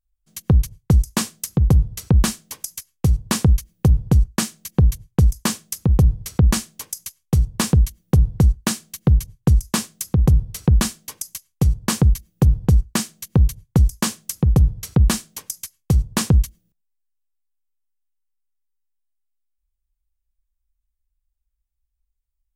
main psybient 2
i think i did this in reason on the redrum. did some psybient stuff the other night.
break, breakbeat, chill, chillout, drums, hip-hop, loop, psybient, psychill, rhythm